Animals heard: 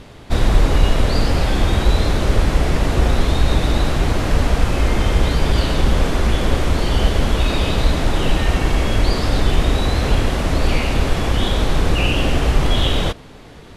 Eastern Wood-Pewee, unidentified bird